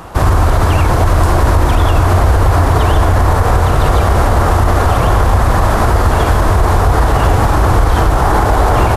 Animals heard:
Red-eyed Vireo